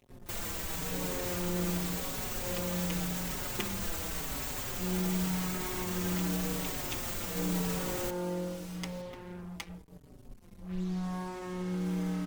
Close-mic of a medium size squeaky metal gate outdoors.
Earthworks TC25 > Marantz PMD661